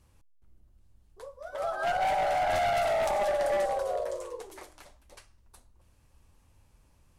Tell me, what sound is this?
Aplauso com Gritos
Aplauso de pessoas/alunos/crianças
applause, cheer, audience, aplausos, crowd, palmas, people, gritos, cheering